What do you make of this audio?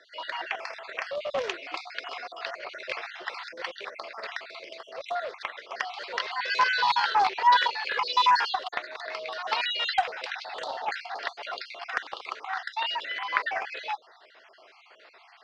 072510 crowd cheer 02
Stereo binaural field recording of a crowd applauding. Some cowbells, some dog barking.
applauding, applause, binaural, cheer, cheering, clapping, crowd, field, recording, stereo